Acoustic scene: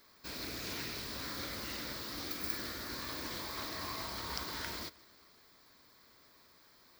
residential area